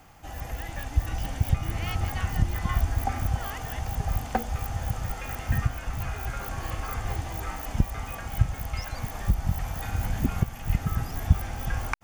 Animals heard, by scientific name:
Metrioptera saussuriana